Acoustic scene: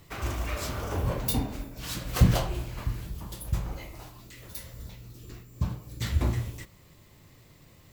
elevator